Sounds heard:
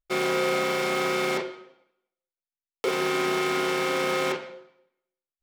alarm